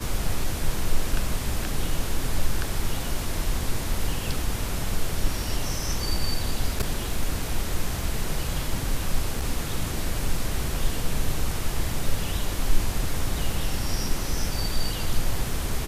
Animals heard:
Black-throated Green Warbler, Red-eyed Vireo